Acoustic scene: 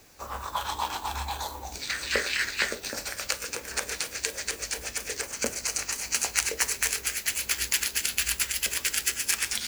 restroom